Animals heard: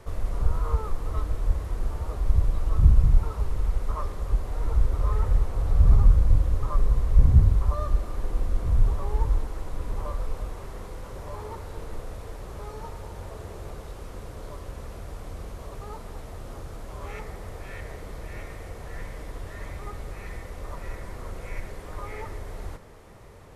Canada Goose, Mallard, Red-bellied Woodpecker